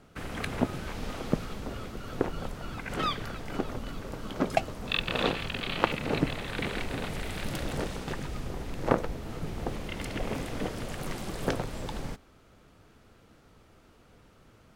I made this to have some old-time ocean-going ambiance. Included are:
38956__acclivity__UrbanHerringGulls
67277__acclivity__TsunamiBeach
39900__aesqe__sea_water_churning_near_boat_01
39901__aesqe__sea_water_passing_through_pier_hole_01
90734__ascensionseries__ocean24_bit
84111__Benboncan__Wind_On_Door_Short
80079__Benboncan__Cotton_Flapping
77699__Benboncan__Two_Bells_Ship_Time
87280__Timbre__Creaking_1
(There is a second file, "on a wooden ship at sea 02" which emphasizes ocean sounds more.)